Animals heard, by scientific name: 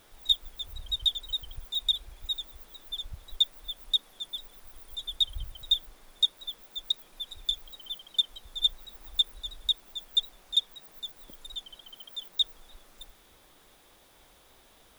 Eugryllodes escalerae